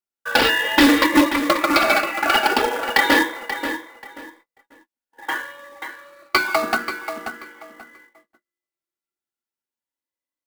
clattering metal objects